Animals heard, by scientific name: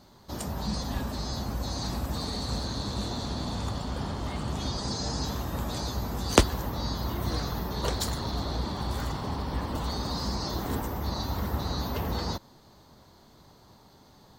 Hyalessa maculaticollis